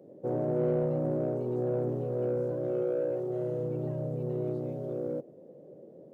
Fading piano chord without initial attack, bell like sound, rich chord
bell, piano, fading, chord, drone